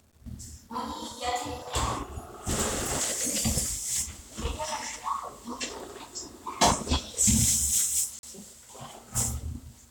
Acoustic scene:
elevator